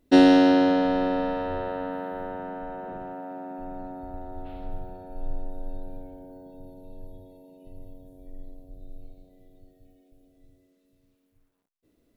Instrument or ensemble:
harpsichord